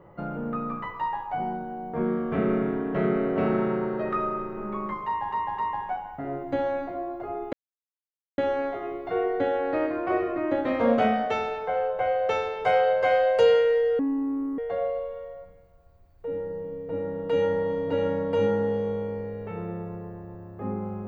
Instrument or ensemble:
solo piano